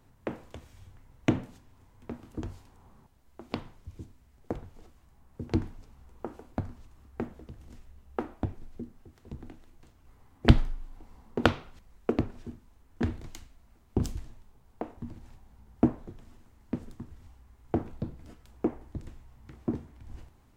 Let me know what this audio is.
The sound of boots on wood.
Wood, Boot, Footsteps